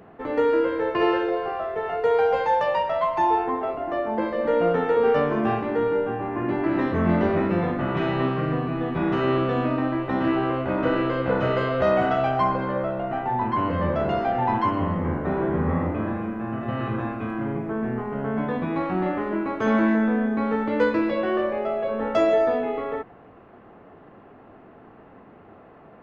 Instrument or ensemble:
solo piano